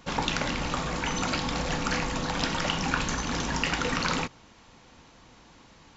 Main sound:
pump